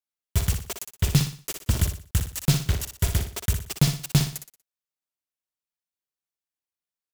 Drumloop - Free Try 1 (90 BPM)
With swing, to combine with the others "Free Try" ones.
Created with FrutyLoops Studio.